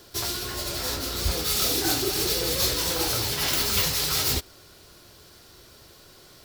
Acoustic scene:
restaurant